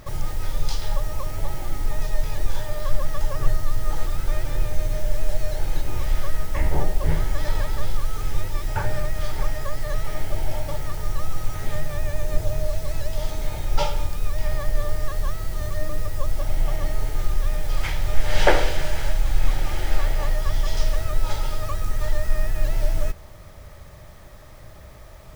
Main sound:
mosquito